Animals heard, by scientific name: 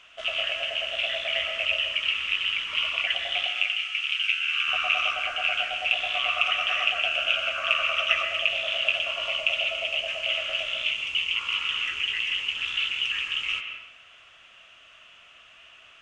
Boana bischoffi, Dendropsophus nahdereri, Rhinella icterica, Scinax perereca, Sphaenorhynchus surdus